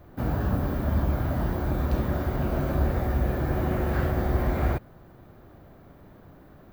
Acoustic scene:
residential area